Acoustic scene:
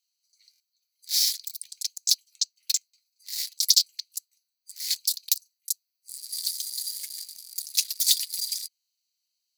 restroom